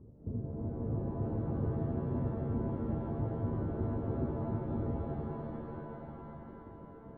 Spooky dungeon machine 1(4lrs)
The sound of a muffled creepy dungeon machine. You can imagine hearing it through a small window in the masonry. Enjoy it. If it does not bother you, share links to your work where this sound was used.
Note: audio quality is always better when downloaded.